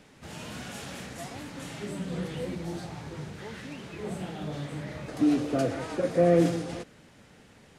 Amusement Park "Prater" in Vienna, Austria (4)
Historical amusement park "Prater" in Vienna, Austria. People talking and laughing, fun rides in the background, no music. XY Recording with Tascam DAT in Vienna, Austria, 2006
ambiance, ambience, amusement, Austria, crowd, field-recording, fun-ride, general-noise, laughing, park, people, Prater, talking, Vienna, voices